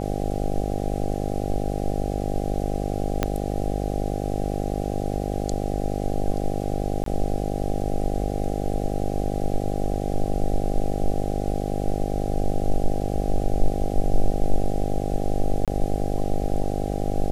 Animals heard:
Hawaiian Petrel